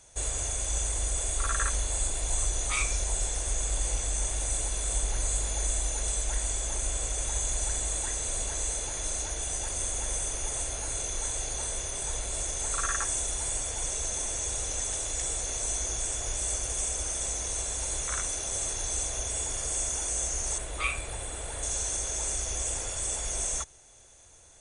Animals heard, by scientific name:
Boana albomarginata, Leptodactylus notoaktites, Phyllomedusa distincta